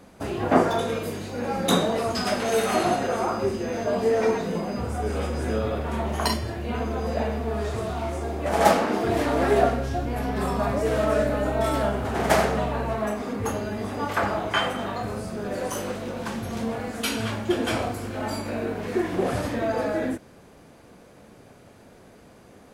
Jazzy café ambience
Very eased atmosphere in a busy café in Brno, CZR. Jazz music in the background, people talking, mugs tinkling, coffee making...
In case you use any of my sounds, I will be happy to be informed, although it is not necessary.
ambiance, ambience, ambient, atmosphere, background, background-sound, bar, brno, caf, chatter, field-recording, people, restaurant, talk, talking